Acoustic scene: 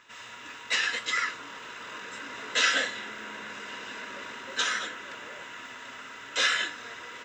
bus